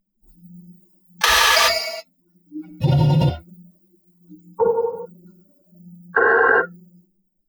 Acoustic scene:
kitchen